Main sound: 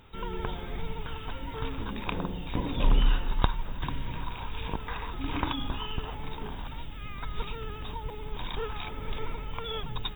mosquito